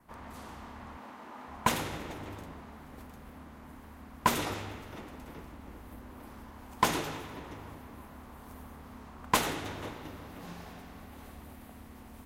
SonicPostcard WB Fatma
Here's the SonicPostcard from Fatma, all sounds recorded and composition made by Celine from Wispelbergschool Ghent Fatma